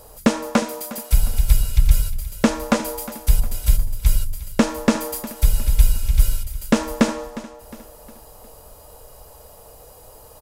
Latin Drum Break
A drum break built on a clave played between snare and kick with a strong hi-hat 16th pattern
drum, breaks